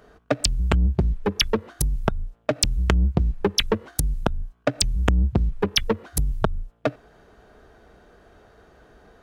MINIMAL PERC
loop minimal beat rhythm
beat, loop, minimal, rhythm